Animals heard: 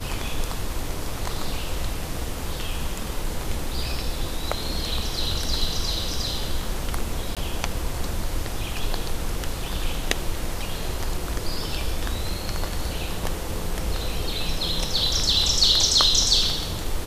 Eastern Wood pewee, Ovenbird, Red-eyed Vireo